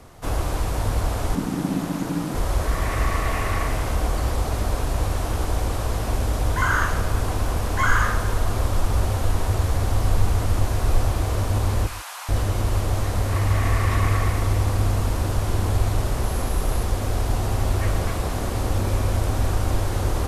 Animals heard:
Red-bellied Woodpecker, unidentified bird